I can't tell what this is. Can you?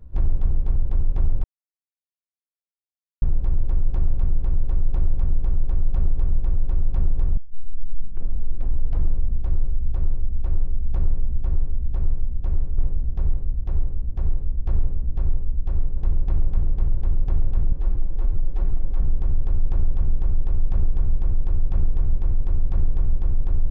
Drum Test
Because everyone needs suspense drums.
Easily loopable drum sound perfect for creating a feeling of tension.
Created using Musescore 2 (A music notation software), and Mixcraft 5.
Loop, Drums, suspense, Orchestral